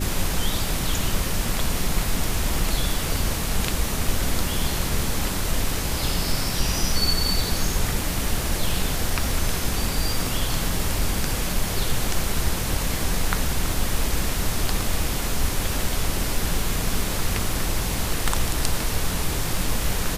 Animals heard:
Black-throated Green Warbler, Blue-headed Vireo